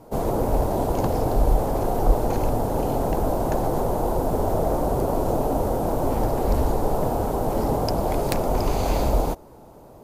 east greenland vestfjord 20060912
Distant iceberg calves in Vest Fjord. Marantz PMD 671. Sennheiser 416.
icalving, ceberg